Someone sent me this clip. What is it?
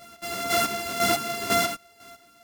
Picking Up Flashlight
The sound of someone picking up, and switching on an old metal flashlight.
light, picking, torch